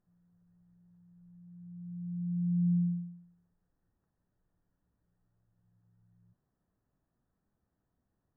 Sound of feedbacks. Sound recorded with a ZOOM H4N Pro.
Son de larsens. Son enregistré avec un ZOOM H4N Pro.
audio, audio-feedback, check, feed, feedback, live-performance, mic, microphone, test, testing